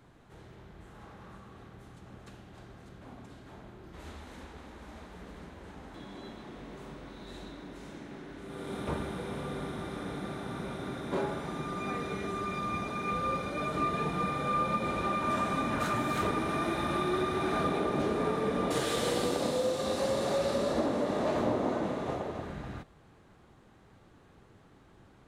Paris Commuter Train, outside and inside 2
City of Paris, Commuter Train, from outside and inside (no. 2)